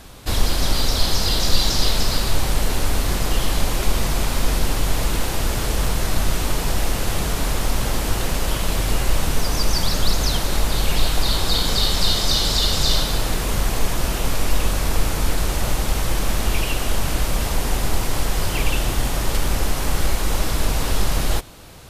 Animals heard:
Chestnut-sided Warbler, Ovenbird, Red-eyed Vireo